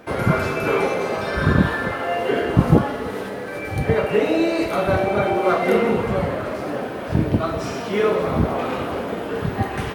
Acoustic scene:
subway station